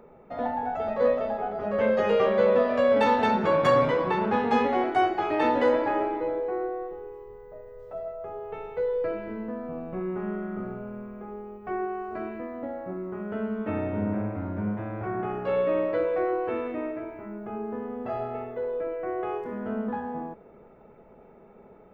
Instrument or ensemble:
solo piano